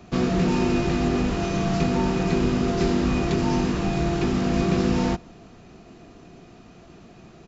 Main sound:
slide rail